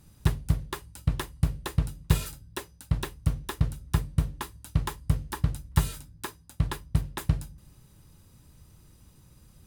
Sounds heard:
drum, drum kit, percussion, musical instrument, music